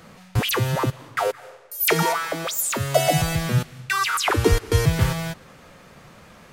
I recorded myself screwing around the Malstrom synth. Extensive filter tweaking is evident.